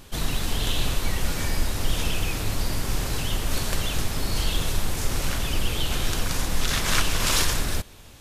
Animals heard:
Red-eyed Vireo